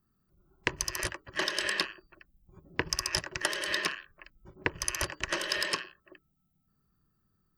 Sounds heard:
telephone, alarm